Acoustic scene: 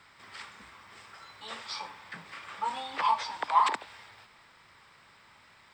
elevator